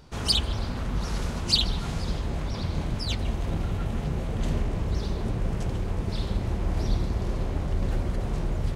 ambience - Moscow city birds in wintertime
field-recording, Russia, Moscow, ambience